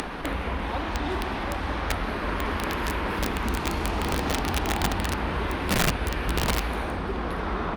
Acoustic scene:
street